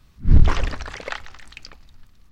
Splatter - body falling apart
Created from various sounds in audacity
Blood, Splatter